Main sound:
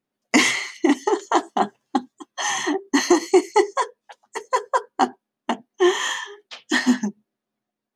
laughter